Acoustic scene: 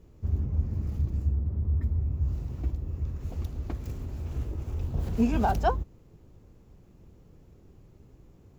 car